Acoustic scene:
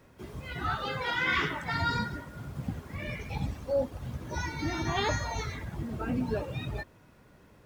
residential area